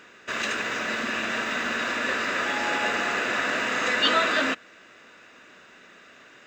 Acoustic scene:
bus